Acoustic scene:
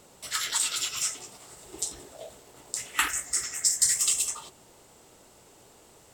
restroom